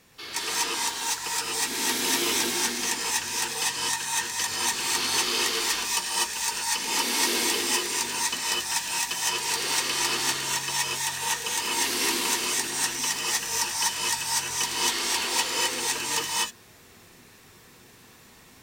20090405.tictac.breathing.mix
mixed several of my clock tictac sounds to get an effect of ... going crazy, I guess.
machine, tac